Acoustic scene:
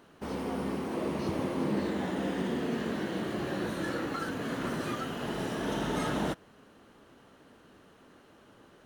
street